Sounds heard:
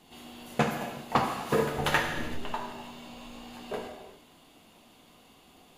door open close, footsteps